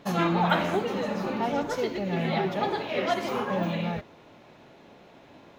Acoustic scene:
crowded indoor